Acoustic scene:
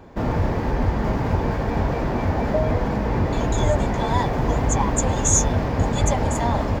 car